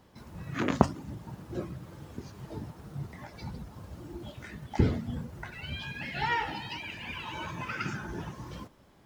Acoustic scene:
residential area